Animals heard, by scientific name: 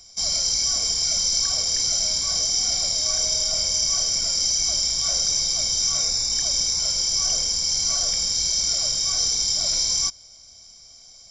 Physalaemus cuvieri